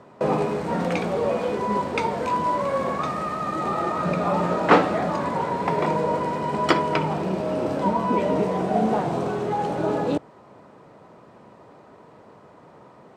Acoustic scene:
restaurant